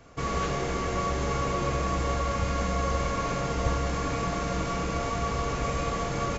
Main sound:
fan